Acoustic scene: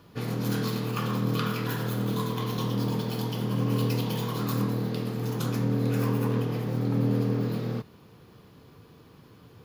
restroom